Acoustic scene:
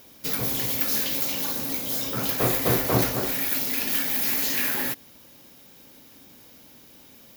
restroom